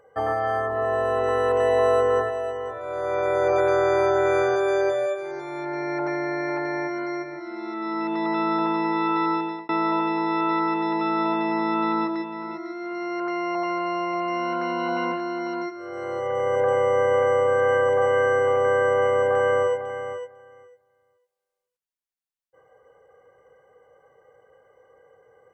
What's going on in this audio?
A gentle pad sound. A few seconds of recording this pad. It's a gentle pad that is suitable for a wide variety of uses.
calm, gentle-pad, pad